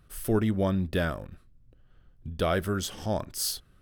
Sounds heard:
male speech and man speaking, speech, human voice